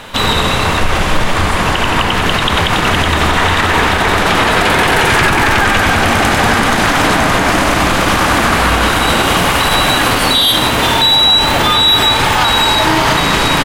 Night traffic Kerala Road 1
Recorded using Zoom H4N Pro. traffic ambience at night. Kerala Roads. Cars, Truck, Bikes passing
street, noise, car, ambience, road, field-recording, city, cars, traffic